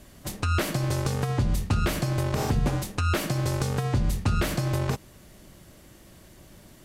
manneken + kinch 2
vst slicex combination + manneken sequence + dbglitch effect
beat, hiphop, loops, experimental, drumloops, hip, idm, drumloop, drums, electronica, loop, drum, drum-loop, beats, hop